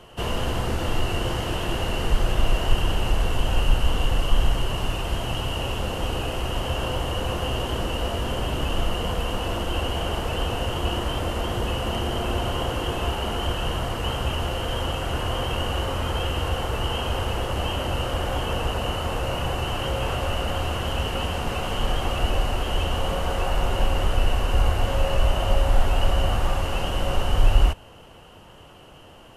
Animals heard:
Canada Goose